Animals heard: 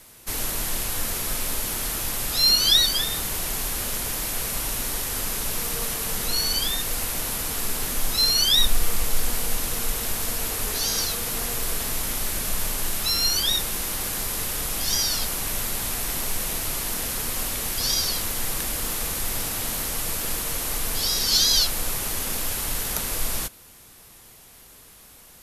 Hawaii Amakihi